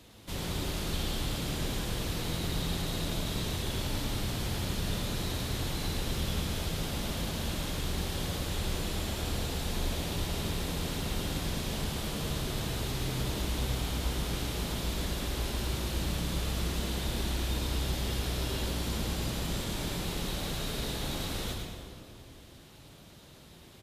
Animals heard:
Golden-crowned Kinglet, Winter Wren